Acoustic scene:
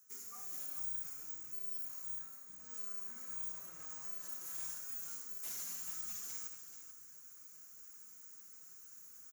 cafe